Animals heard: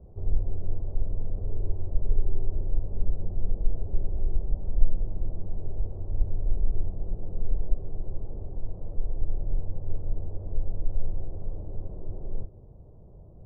Blue-headed Vireo, Chestnut-sided Warbler, Ovenbird, Red-eyed Vireo, Veery